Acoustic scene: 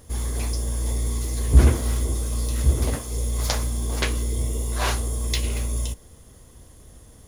kitchen